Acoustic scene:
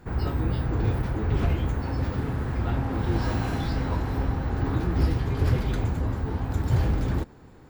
bus